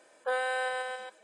toy saxophone (4)
Sound of a toy which i recorded in a toyshop using the mic on my phone. Chopped, cleaned and normalized in Adobe Audition.